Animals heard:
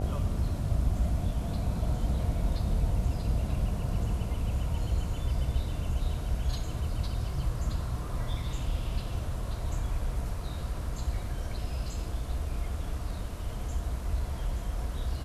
Northern Flicker